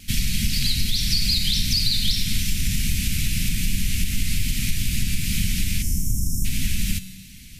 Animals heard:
Common Yellowthroat